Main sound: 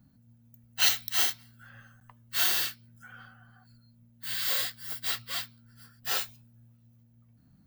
sniff